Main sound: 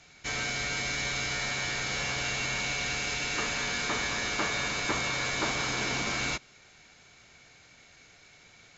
pump